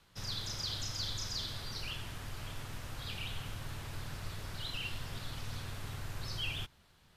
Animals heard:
Ovenbird, Red-eyed Vireo